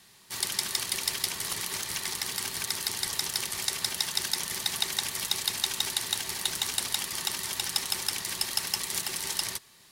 This is the sound of a teletype I recorded at a moderate speed. There is no fade in or out since I wanted it easy to loop behind news voice overs.
I'm always eager to hear new creations!